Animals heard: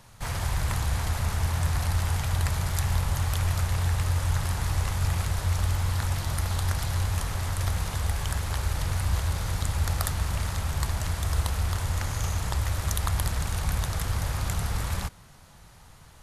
Blue-winged Warbler